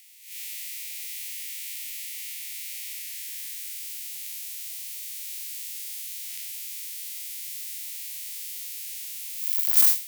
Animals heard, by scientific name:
Poecilimon nobilis